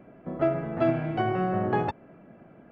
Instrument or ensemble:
solo piano